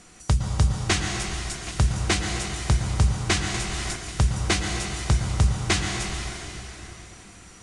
downtempo Drum loop created by me, Number at end indicates tempo
beat, drum, loop, downtempo, drumloop